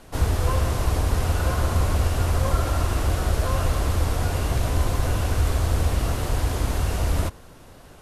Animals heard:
Canada Goose